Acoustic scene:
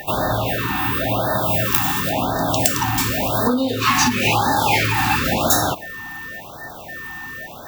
elevator